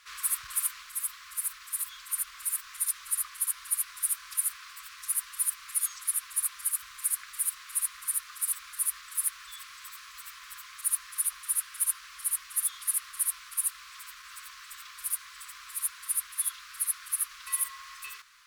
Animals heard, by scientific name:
Tettigonia hispanica